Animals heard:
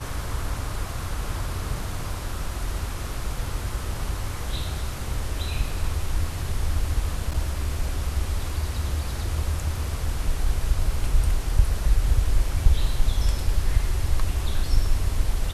Gray Catbird